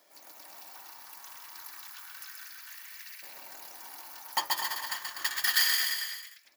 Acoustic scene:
kitchen